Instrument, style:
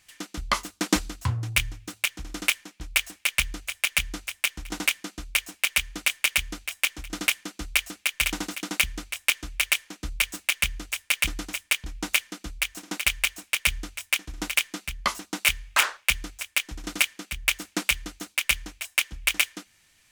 drum kit, neworleans